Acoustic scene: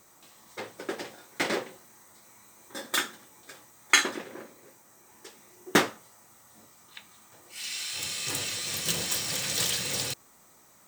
kitchen